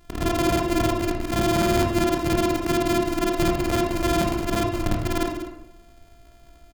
MS10-fluttr
MS10 random filter flutter, probably with the MS04